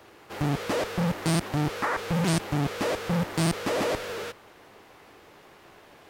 Elek Perc Loop 003 Var9 Assembled
In this recording session the Mute Synth 2 produced several glitched loops and quasi-loops. Sounded like it was trying to get this rhithm out but never managing to get it quite right.
I gave it a little hand by re-arranging one of the quasi-loops into this loop using Audacity.